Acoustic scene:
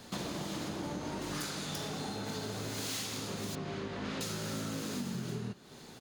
restaurant